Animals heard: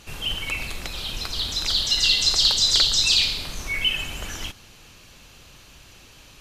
American Robin, Black-capped Chickadee, Ovenbird